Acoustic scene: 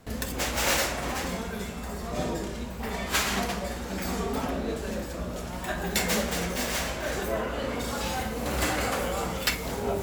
restaurant